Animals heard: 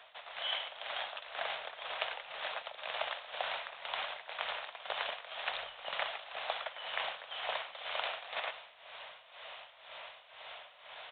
Iiwi